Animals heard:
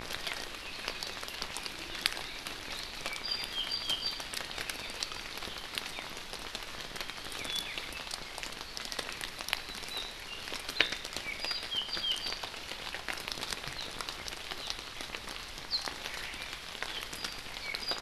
Apapane